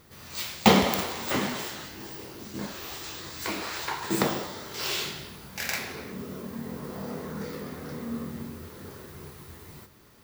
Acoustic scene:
elevator